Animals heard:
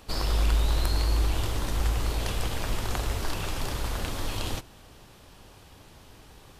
Eastern Wood pewee, Red-eyed Vireo